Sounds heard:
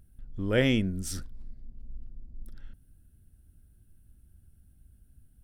male speech and man speaking, speech, human voice